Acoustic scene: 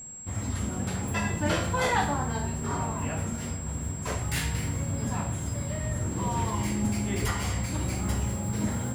restaurant